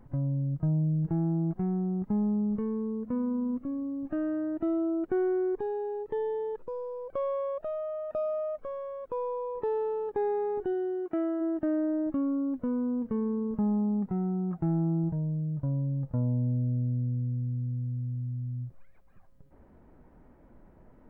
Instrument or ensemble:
electric guitar